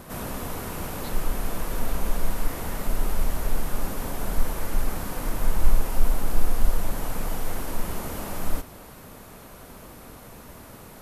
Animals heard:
Gray-crowned Rosy-Finch